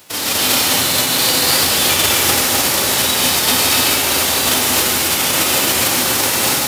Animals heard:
Black-throated Blue Warbler, Mourning Warbler, Red-eyed Vireo, Yellow-rumped Warbler